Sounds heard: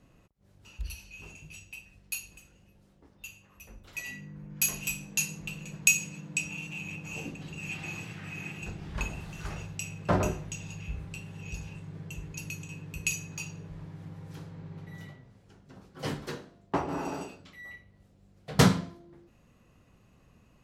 cutlery dishes, microwave, toilet flushing